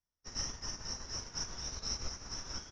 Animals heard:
Black-faced Antthrush, Piratic Flycatcher, Thrush-like Wren